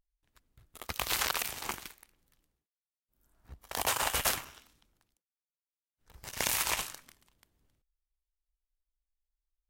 bite in crunchy bread
three different bites in chrunchy bread, pure recording with an highend dpa omni directional microphone, october 2018, no preprocessing, no filtering in postproduction,